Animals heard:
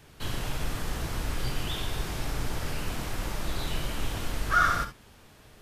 American Crow, Red-eyed Vireo